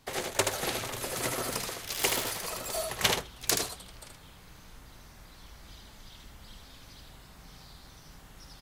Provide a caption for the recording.
30 Years old Shutter Blinds Sound Effect
We have 30 years old window blinds around the house and I recorded the Up and Down from the outside of the building with my Zoom H6 in 92/24 HD!
windowblind, windowsound, squeezing, open, scary, shutters, pulling, lifting, sliding, blinds, window